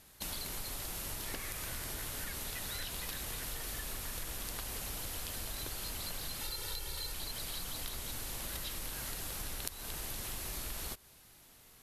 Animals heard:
Erckel's Francolin, Hawaii Amakihi